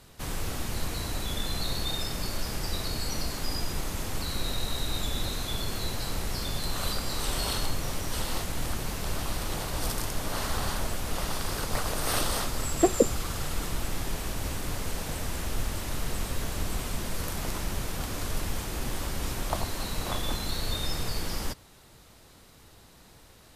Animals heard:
Golden-crowned Kinglet, Winter Wren